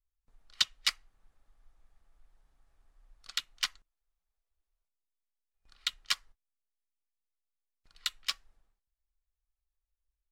A hole puncher punches holes.
punching, punch, puncher, hole, office